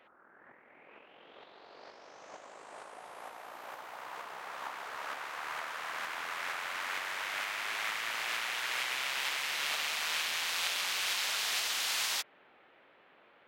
Lunar Uplifter FX 4
For house, electro, trance and many many more!